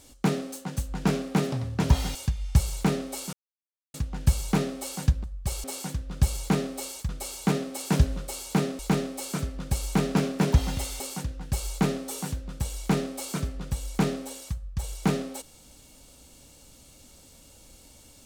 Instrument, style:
drum kit, jazz